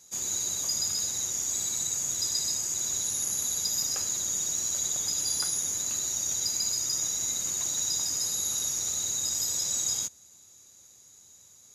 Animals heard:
Hauxwell's Thrush